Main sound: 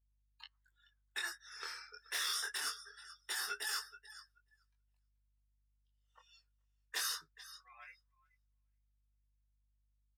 cough